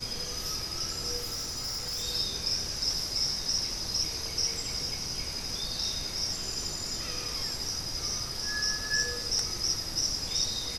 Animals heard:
Black Caracara, Piratic Flycatcher, Undulated Tinamou, White-winged Becard